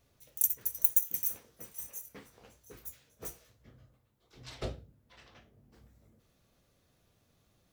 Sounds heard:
door open close, footsteps, keychain